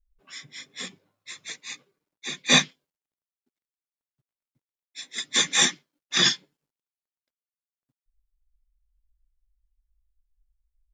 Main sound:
sniff